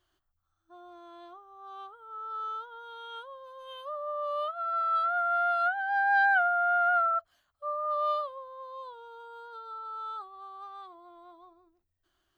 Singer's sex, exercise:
female, scales